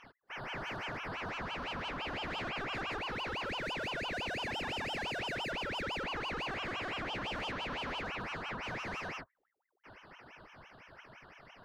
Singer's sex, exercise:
female, scales